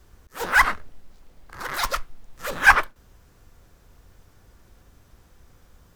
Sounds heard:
zipper (clothing), domestic sounds and home sounds